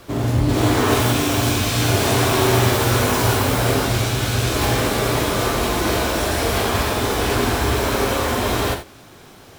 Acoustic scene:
restaurant